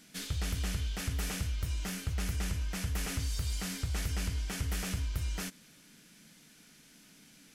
killdacop drums 136 07
Segmented group of loops from a self programmed drums.Processed and mixed with some effects.From the song Kill the cop
beat, drum, electronic, loop, rock